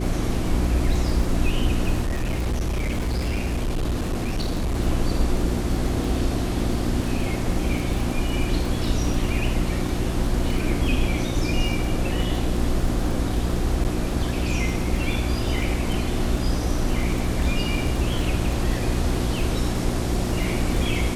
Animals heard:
American Robin, Gray Catbird